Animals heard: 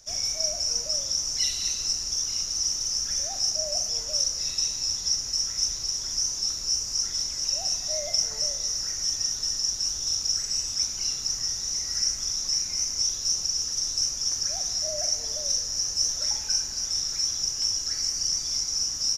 Black-faced Antthrush, Cobalt-winged Parakeet, Hauxwell's Thrush, Russet-backed Oropendola, Yellow-margined Flycatcher, unidentified bird